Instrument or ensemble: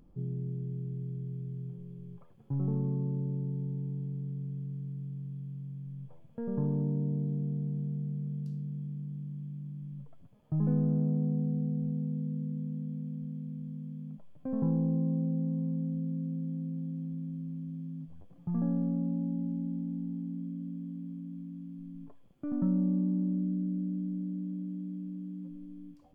electric guitar